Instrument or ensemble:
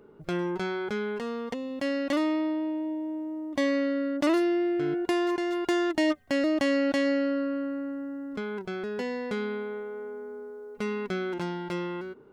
acoustic guitar